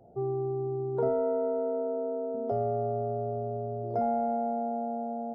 Song6 RHODES Fa 3:4 120bpms
120, beat, blues, bpm, Chord, Fa, HearHear, loop, Rhodes, rythm